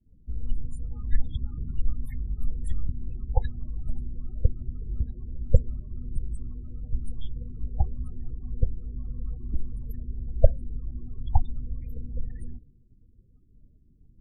paws on tile
simulated dog-paws padding